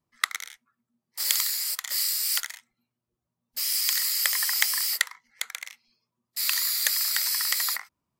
I saw there was no real spray paint sounds other than short bursts and can shakes, so I made a few clips. Enjoy!